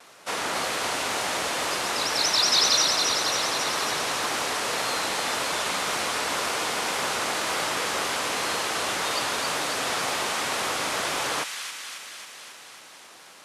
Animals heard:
MacGillivray's Warbler, Mountain Chickadee